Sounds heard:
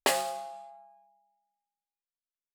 snare drum, drum, percussion, musical instrument, music